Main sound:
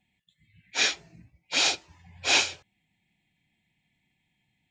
sniff